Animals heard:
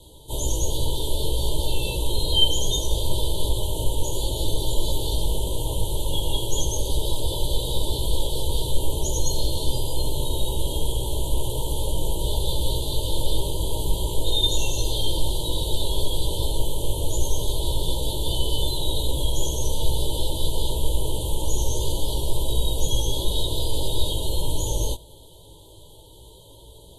Black-capped Chickadee, Brown Creeper, Dark-eyed Junco, Hermit Thrush